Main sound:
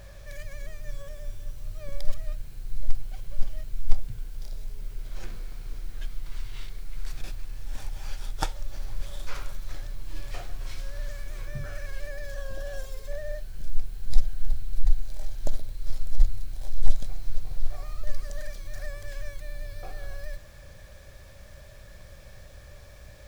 mosquito